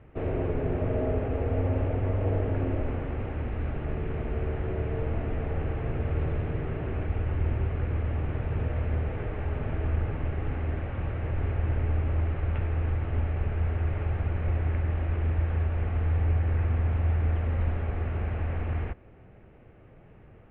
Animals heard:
American Goldfinch, Cedar Waxwing